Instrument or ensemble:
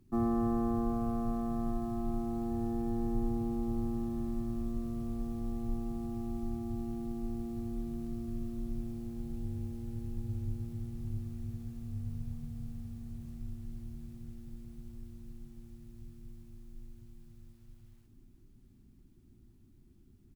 grand piano